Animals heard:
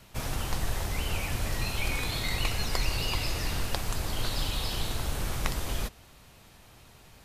Chestnut-sided Warbler, Hermit Thrush, Mourning Warbler, Rose-breasted Grosbeak